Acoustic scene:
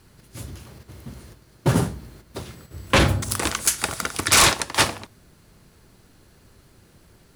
kitchen